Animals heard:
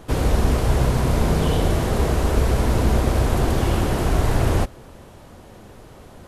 Red-eyed Vireo